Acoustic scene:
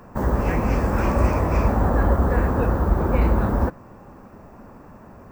park